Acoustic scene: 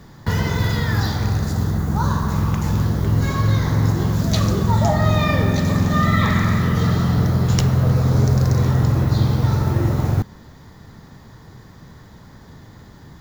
park